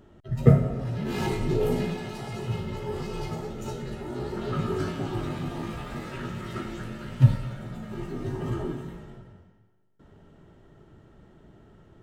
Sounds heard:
toilet flush, domestic sounds and home sounds